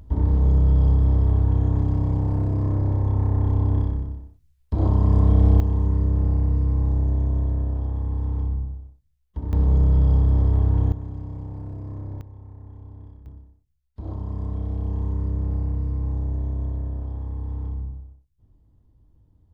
The sound of cellos droning.